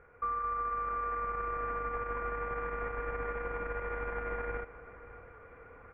just the single note. no effect.
note, rhodes